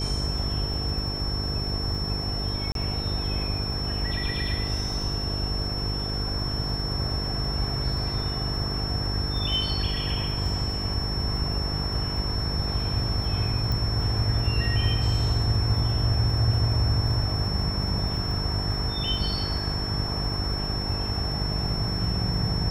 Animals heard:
American Robin, Wood Thrush